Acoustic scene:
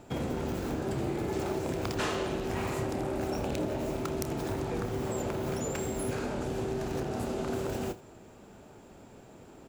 subway station